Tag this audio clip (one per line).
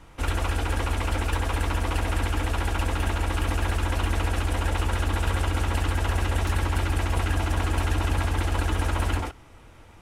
start
engine
shutdown